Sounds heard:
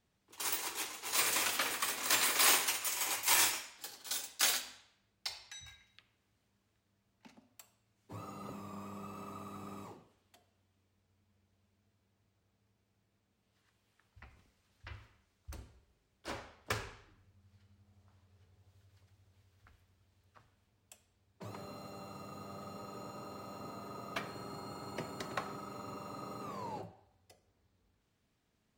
coffee machine, cutlery dishes, footsteps, window open close